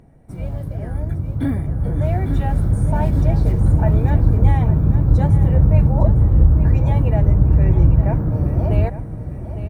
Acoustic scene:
car